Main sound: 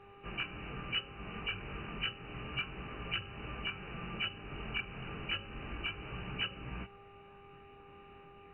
valve